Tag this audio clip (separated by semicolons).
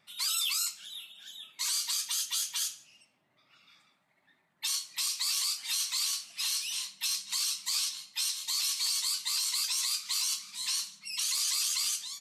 Parrot; Lorikeet; Food-Fight; Parrots; Birds; Sunflower-Seeds; Rainbow-Lorikeet; Rainbow; Australian; Food; Shrill; Shrilling; Australia; Chirping; Fight; Bird; Chirp; Seeds; Lorikeets; Tweet; Winged; Tweeting; Wings; Eating